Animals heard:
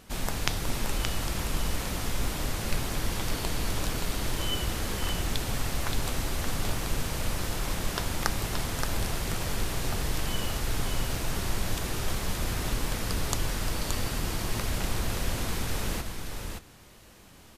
Black-throated Green Warbler, Hermit Thrush